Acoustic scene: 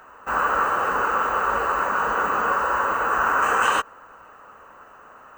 elevator